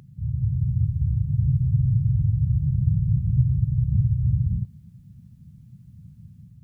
Large-fire-drone
Made by filtering several times a large fire sound
Fire, forest, low-pitched